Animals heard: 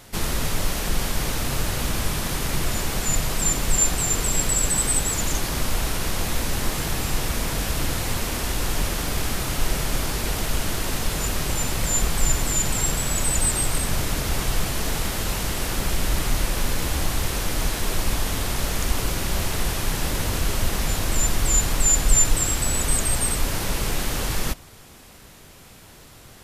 Mountain Chickadee